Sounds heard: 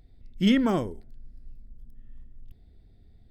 male speech and man speaking, speech, human voice